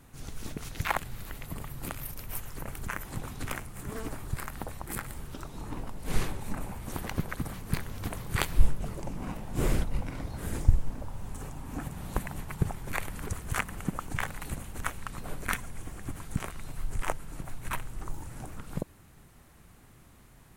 Horse Graze 1
Recording of a horse grazing a grass in a field
animal, chew, chewing, eat, eating, grass, graze, horse